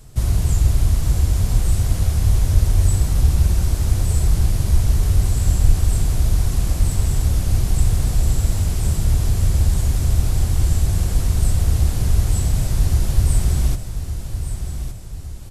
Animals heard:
unidentified bird